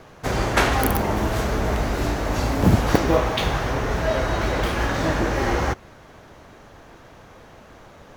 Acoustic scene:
subway station